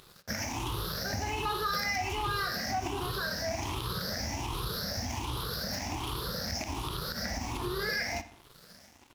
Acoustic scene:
park